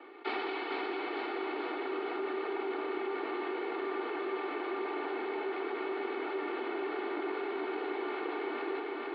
SERVER FANS AT START SLOWING DOWN
Serverroom server fans slowing down fan computer noise
Serverroom, slowing, fan, noise, computer, down, fans, server